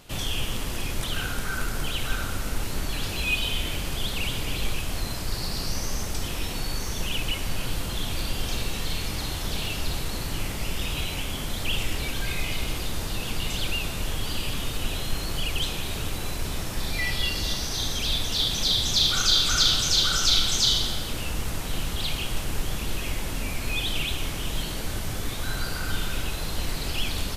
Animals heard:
American Crow, Black-throated Blue Warbler, Black-throated Green Warbler, Eastern Wood pewee, Ovenbird, Red-eyed Vireo, Rose-breasted Grosbeak, Wood Thrush